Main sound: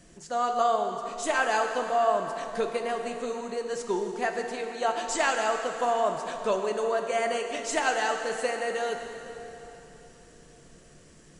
singing